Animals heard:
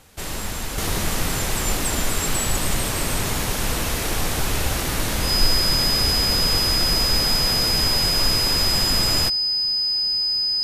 Golden-crowned Kinglet